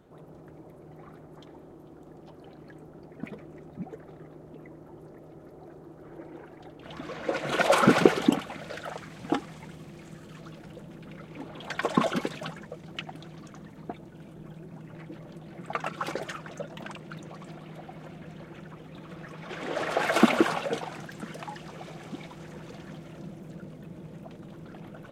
05.05.2016: 20.00 p.m. Sound recorded in Dubrovnik (Croatia) on the Lapad beach. Sound of the Adriatic waves between rocks. Sound background: motor boat engine. No processing (recorder: marantz pmd620 mkii + shure vp88).